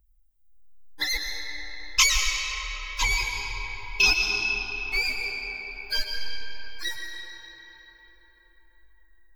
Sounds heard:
wild animals, animal